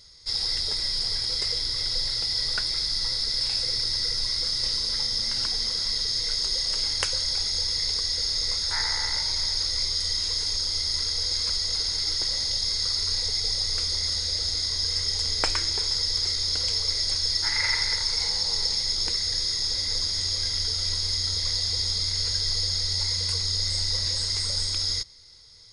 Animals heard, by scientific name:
Boana albopunctata